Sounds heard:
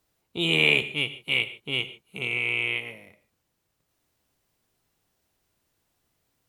laughter, human voice